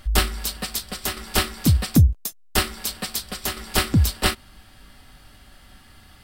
Jungle beat made by me for some theme I never finished, I think...
Made with Hammerhead Rythm Station.